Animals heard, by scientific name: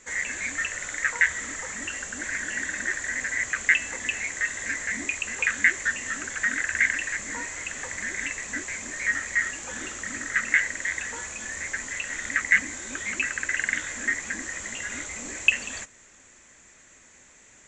Boana bischoffi, Boana faber, Leptodactylus latrans